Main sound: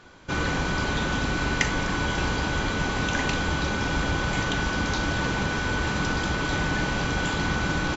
pump